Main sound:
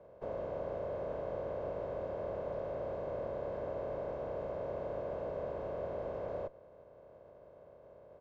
pump